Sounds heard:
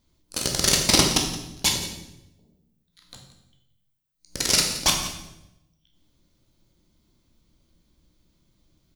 packing tape and duct tape, domestic sounds and home sounds